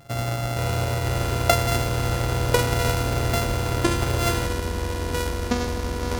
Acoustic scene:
kitchen